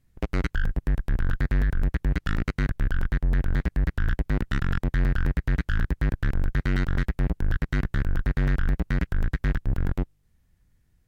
bass rumble tweaking 140bpm analog distortion
140bpm, analog, bass, distortion, rumble, tweaking